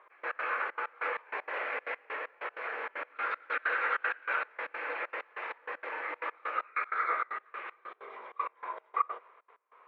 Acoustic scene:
restroom